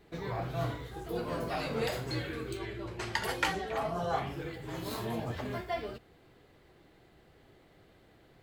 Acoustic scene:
crowded indoor